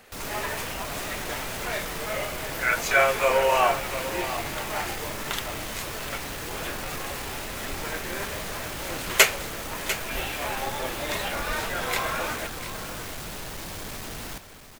Campo de Fiori, Rome. Peoples are byuing vegetables, fruits, etc. Vendors present their products.